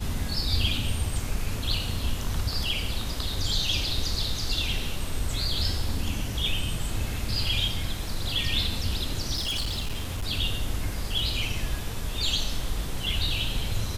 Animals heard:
Black-capped Chickadee, Ovenbird, Red-eyed Vireo, White-breasted Nuthatch